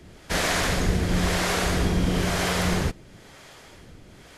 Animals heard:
Blue Jay